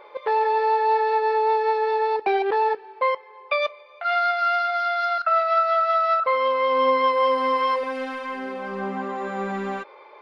house sample with mellotron